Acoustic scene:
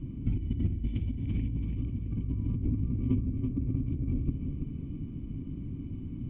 car